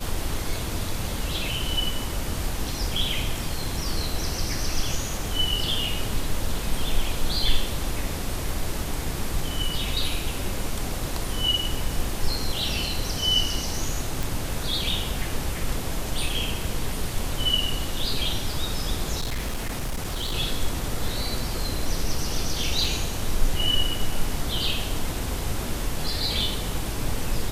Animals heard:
Black-throated Blue Warbler, Eastern Chipmunk, Hermit Thrush, Red-eyed Vireo, Tufted Titmouse